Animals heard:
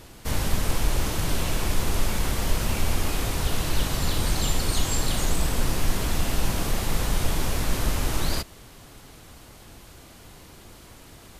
Blackburnian Warbler, Eastern Wood pewee, Ovenbird